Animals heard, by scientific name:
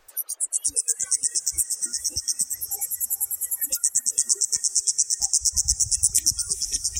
Atrapsalta collina